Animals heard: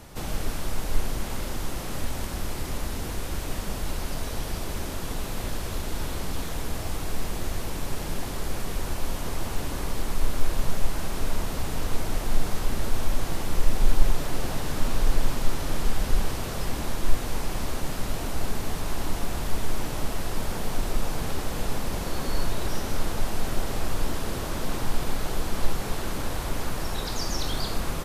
Black-throated Green Warbler, Canada Warbler